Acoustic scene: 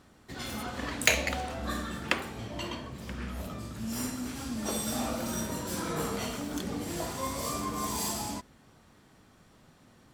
restaurant